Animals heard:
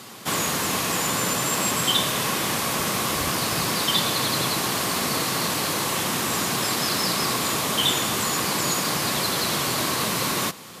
Golden-crowned Kinglet, Western Tanager, Yellow-rumped Warbler